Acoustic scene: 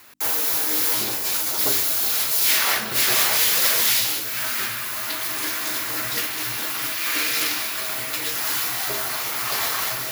restroom